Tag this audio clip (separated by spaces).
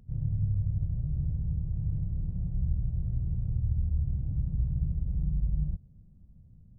ambiance filmscore film low score design bass spaceship ufo synth synthesizer space dark boom sci-fi cinematic big frequency boomer